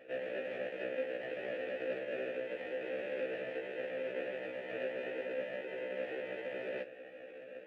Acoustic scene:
park